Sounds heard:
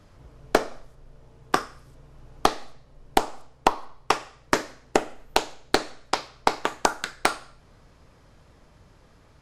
clapping, hands